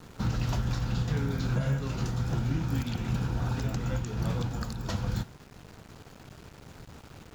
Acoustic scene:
crowded indoor